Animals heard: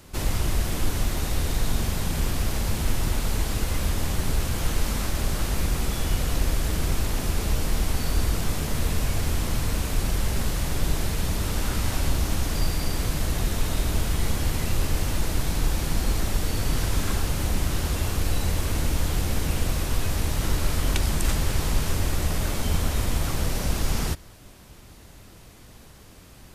Black-throated Green Warbler